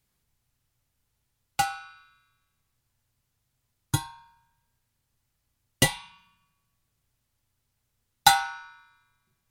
Scissors hitting upside down stainless steel pot recorded from inside with laptop and USB microphone in the kitchen. Make percussive hits from it.
percussion, dangerous, kitchen, sounds, foley